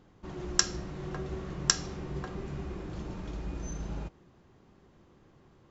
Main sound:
valve